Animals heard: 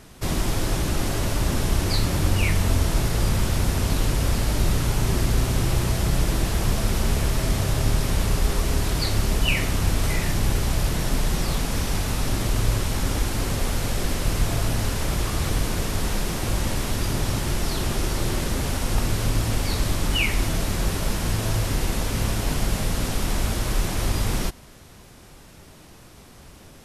Streaked Saltator